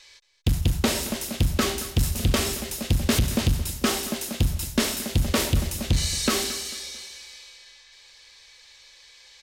Dayvmen with Hihat
this is a new take on an old favorite. my version of the Amen break, with different accents, fills, and rolls. and of course fresh drum sounds. Created with Reason and RDK 2.0. this is the version with the hi-hats.